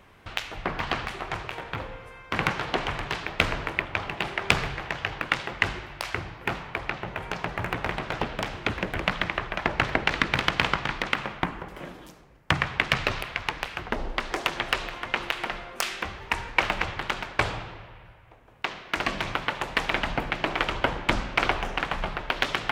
irish dancing
A teenager who is internationally ranked for this style of dancing gives a demonstration in a echoey school gym. There is some applause at the end from the people watching.
Recorded with an AT4021 mic into a modified Marantz PMD661.